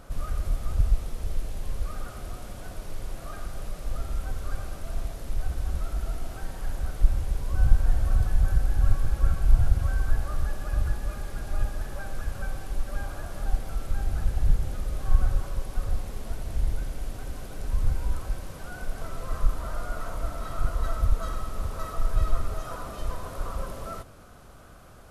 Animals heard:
Canada Goose